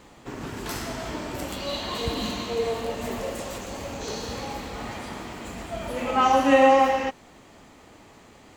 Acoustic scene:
subway station